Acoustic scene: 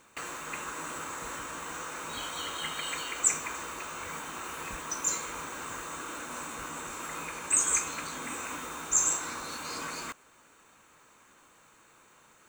park